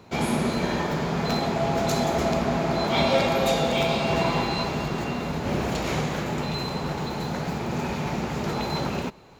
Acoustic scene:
subway station